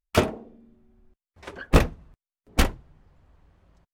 Peugeot 206 - Door Closing Ext
vehicle, peugeot, car, 207